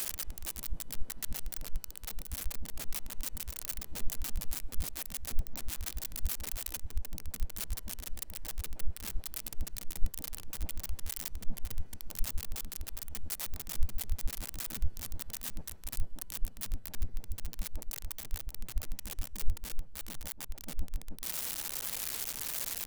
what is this
Noise Garden 15
1.This sample is part of the "Noise Garden" sample pack. 2 minutes of pure ambient droning noisescape. Repetitive random noise bursts.